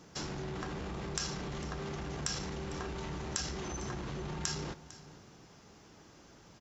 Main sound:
valve